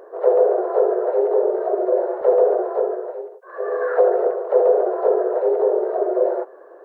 Looped Airport Noise 3
Another tribal-ish loop.
beat, loop